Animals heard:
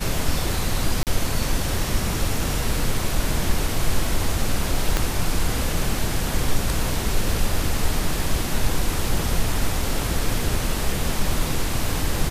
Winter Wren